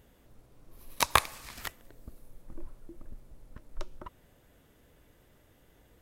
Sound of someone biting into an apple.